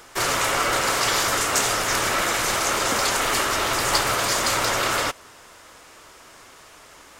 Heavy rain w/ thunders
Recorded next to my window with a CAD u37
(São Paulo - Brazil)
rain, thunder, nature, storm